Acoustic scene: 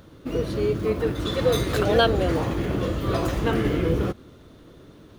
restaurant